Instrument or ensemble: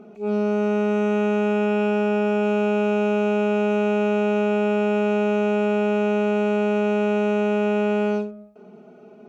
alto saxophone